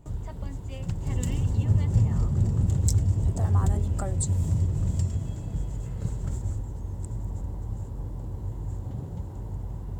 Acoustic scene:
car